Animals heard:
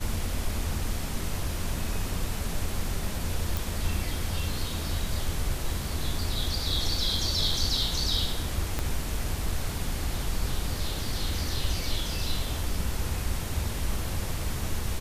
Ovenbird, Swainson's Thrush